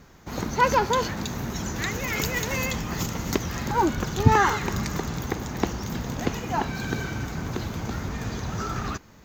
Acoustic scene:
park